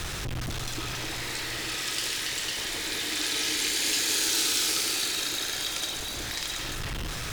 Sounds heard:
rattle (instrument), percussion, musical instrument, music